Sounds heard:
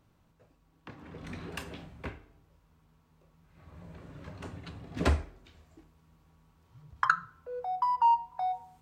phone ringing, wardrobe drawer open close